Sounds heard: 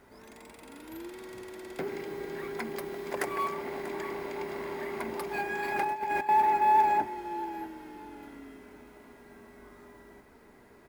printer, mechanisms